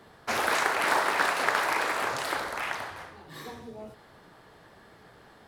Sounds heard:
applause, human group actions